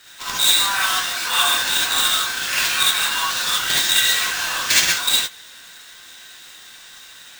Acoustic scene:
crowded indoor